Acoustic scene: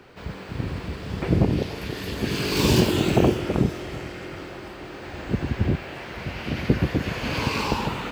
street